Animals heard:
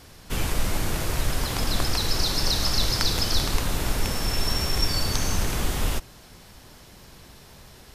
Black-throated Green Warbler, Ovenbird